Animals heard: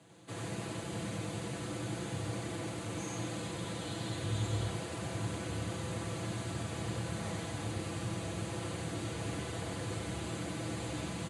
Black-capped Chickadee